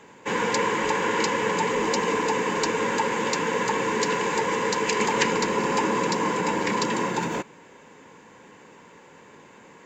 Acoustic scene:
car